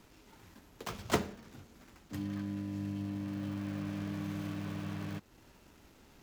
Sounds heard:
microwave